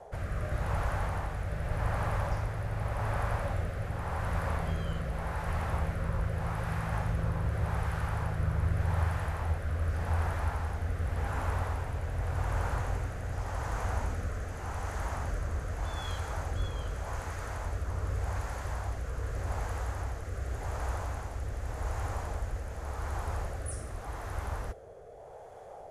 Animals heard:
Blue Jay